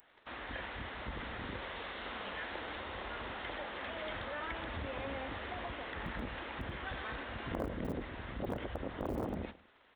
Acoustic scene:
residential area